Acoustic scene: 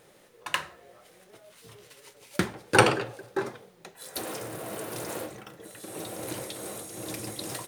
kitchen